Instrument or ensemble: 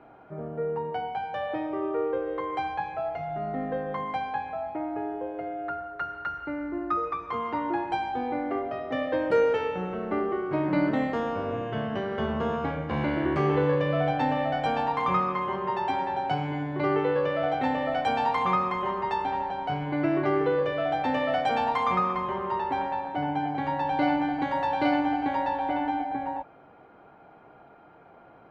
solo piano